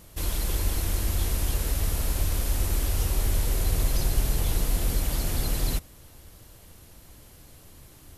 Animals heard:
Hawaii Amakihi